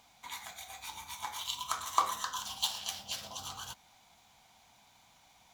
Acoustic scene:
restroom